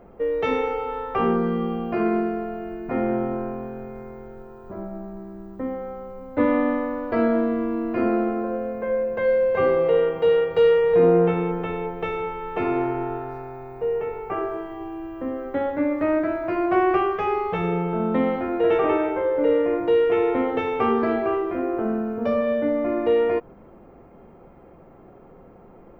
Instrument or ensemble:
solo piano